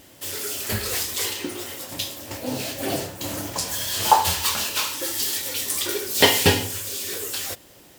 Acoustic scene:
restroom